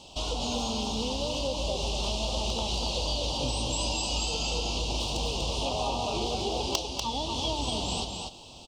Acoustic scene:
park